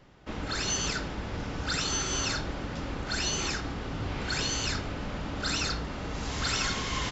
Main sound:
slide rail